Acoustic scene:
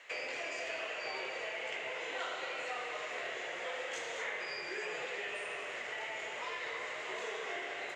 subway station